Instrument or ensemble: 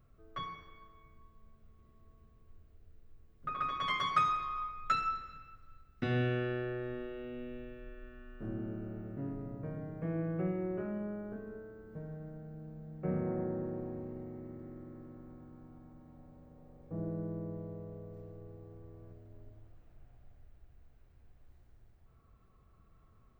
solo piano